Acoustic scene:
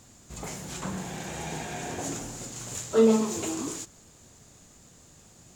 elevator